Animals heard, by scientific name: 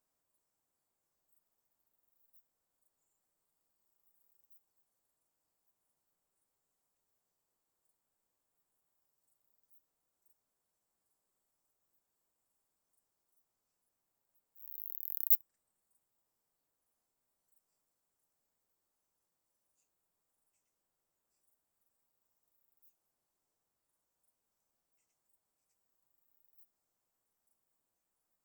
Poecilimon obesus